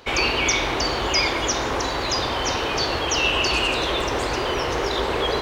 Morning forest near river and train 1
Sound of spring morning in forest. Birds are singing. A river flows nearby and a train runs in distance.
birds, river, train